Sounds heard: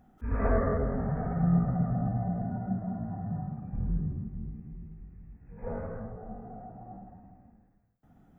animal